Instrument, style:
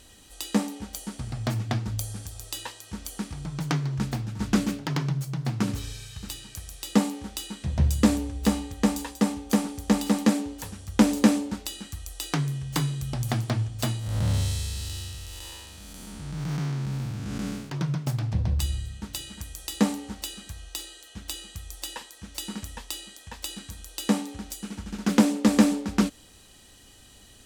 drum kit, latin